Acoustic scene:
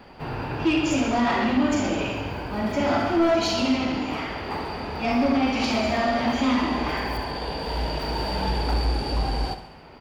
subway station